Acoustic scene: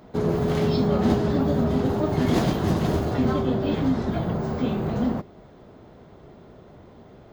bus